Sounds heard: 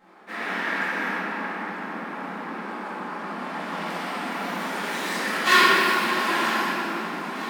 mechanisms, bicycle, vehicle